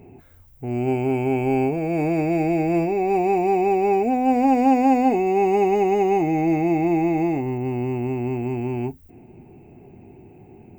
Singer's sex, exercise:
male, arpeggios